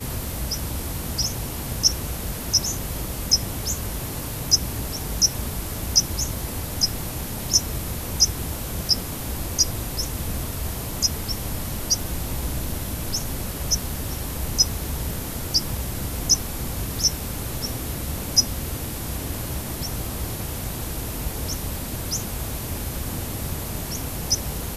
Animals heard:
White-crowned Sparrow